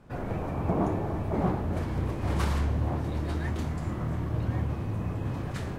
Recorded on the municipal wharf at Santa Cruz, California on 20 Oct 2012 using a Zoom H2. Sea lions calling. These sea lions live at the wharf. In the distance, sounds from the amusement park and from a marching band contest.